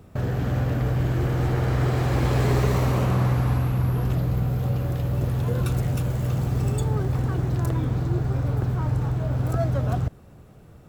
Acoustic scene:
street